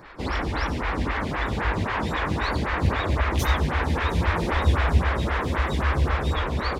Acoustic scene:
park